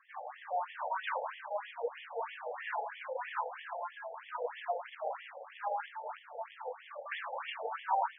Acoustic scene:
cafe